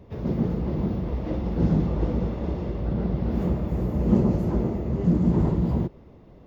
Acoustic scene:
subway